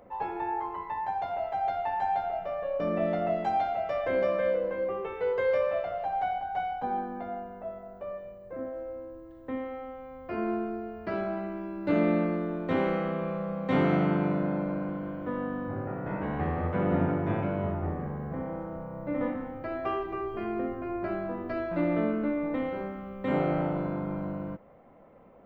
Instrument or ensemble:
solo piano